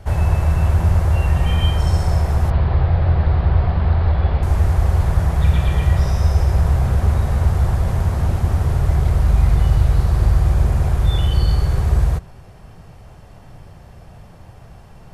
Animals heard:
Wood Thrush